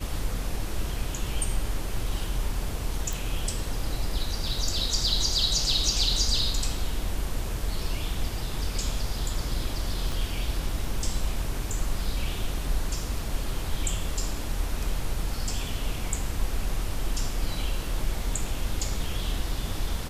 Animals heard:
Ovenbird, Red-eyed Vireo